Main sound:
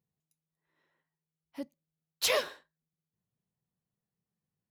sneeze